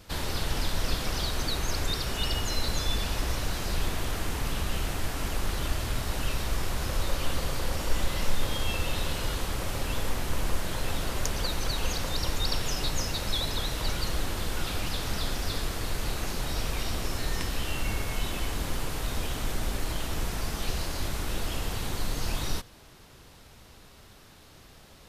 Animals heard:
Hermit Thrush, Indigo Bunting, Ovenbird, Red-eyed Vireo